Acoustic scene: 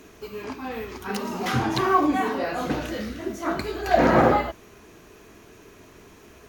restaurant